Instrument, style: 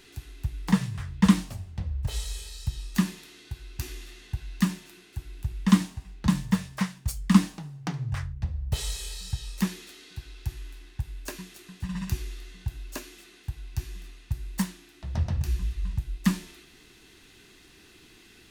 drum kit, blues